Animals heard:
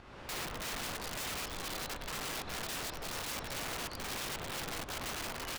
Dusky Flycatcher, MacGillivray's Warbler, Mountain Chickadee, White-crowned Sparrow